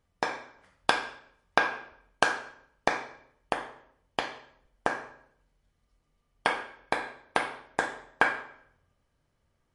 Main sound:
hammer